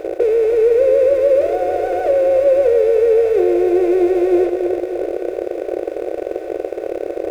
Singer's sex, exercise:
female, arpeggios